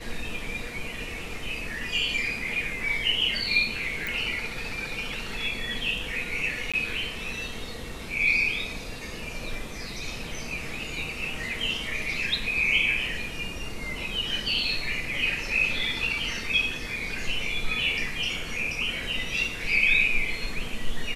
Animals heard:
Iiwi, Red-billed Leiothrix